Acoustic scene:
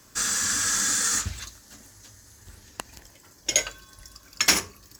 kitchen